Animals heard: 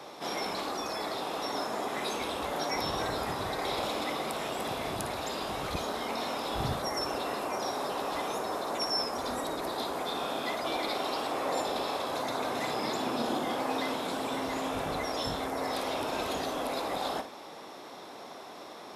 Red-winged Blackbird